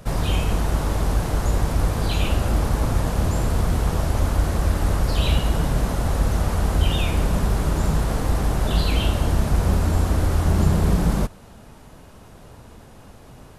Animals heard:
Black-capped Chickadee, Red-eyed Vireo